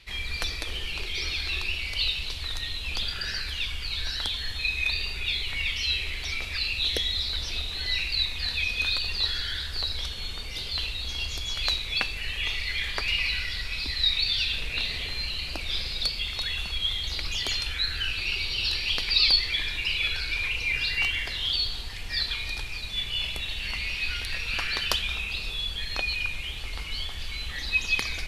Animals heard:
Hawaii Amakihi, Iiwi, Red-billed Leiothrix, Warbling White-eye